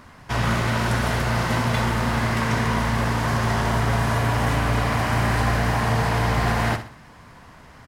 Tractor mowing the fields
A tractor is passing by the microphone multiple times mowing a big field.
Recorded in a farmhouse in Gasel, Switzerland.
countryside, pasture, rural, grazing, agriculture, soundscape, ambient, field, ambiance, ambience, tractor, estate, farmland, recording, atmosphere, farming-land, farming, meadow-land, meadow, landscape, country, agricultural, fieldrecording, meadowland, land, field-recording